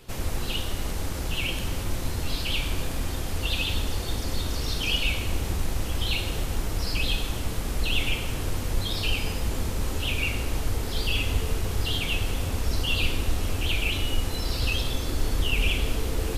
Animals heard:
Hermit Thrush, Ovenbird, Red-eyed Vireo